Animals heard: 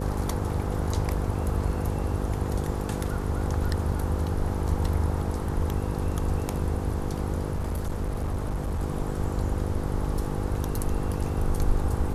American Crow